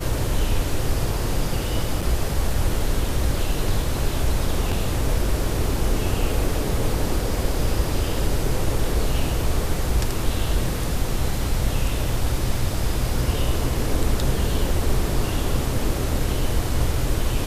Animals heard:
Dark-eyed Junco, Ovenbird, Red-eyed Vireo